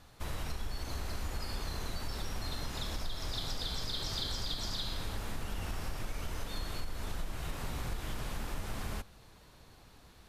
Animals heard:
Black-throated Green Warbler, Ovenbird, Winter Wren